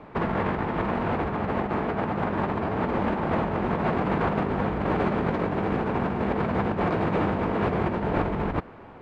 air conditioning 5
Hum of two air conditioning split-systems (outdoor part).
Recorded 2012-10-13.